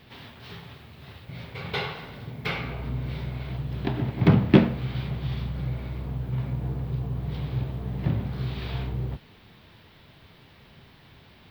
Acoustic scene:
elevator